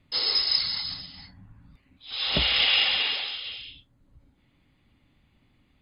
I wasn't able to find the right type of ssss hiss on the site, so I recorded a variety for people to use.